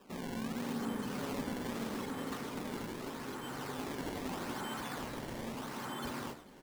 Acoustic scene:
bus